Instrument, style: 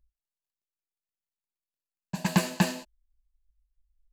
drum kit, rock